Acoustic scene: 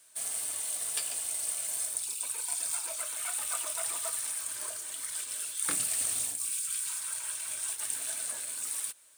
kitchen